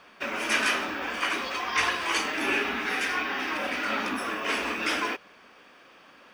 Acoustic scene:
restaurant